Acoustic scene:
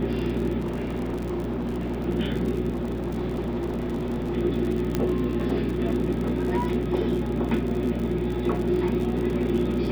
subway